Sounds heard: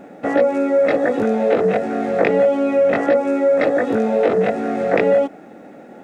guitar, plucked string instrument, musical instrument, music